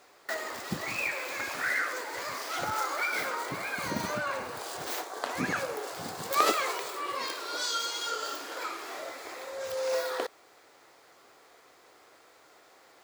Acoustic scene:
residential area